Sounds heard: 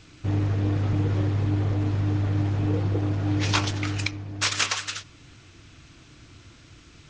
cutlery dishes, microwave